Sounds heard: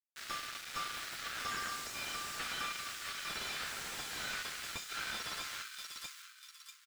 cutlery dishes, phone ringing, vacuum cleaner